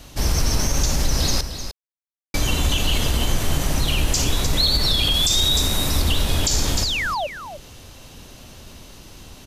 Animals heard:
Black-and-white Warbler, Black-throated Blue Warbler, Chestnut-sided Warbler, Eastern Wood pewee, Hermit Thrush, Ovenbird, Red-eyed Vireo